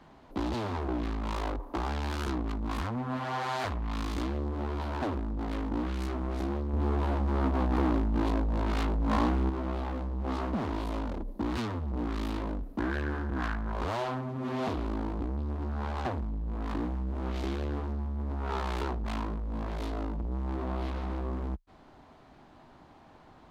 Bass Am 174BPM
NOTE: AUDIO MAY NOT SOUND OF GOOD QUALITY IN PREVIEW
I'd recommend to splice things up a bit by slicing it into pieces & arranging them into something new.
Loop, Synthesis, Drum, Bass, EDM